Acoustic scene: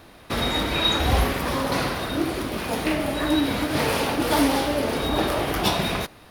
subway station